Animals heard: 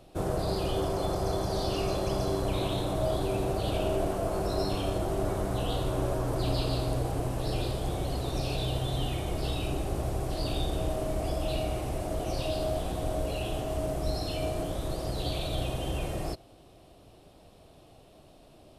Ovenbird, Red-eyed Vireo, Veery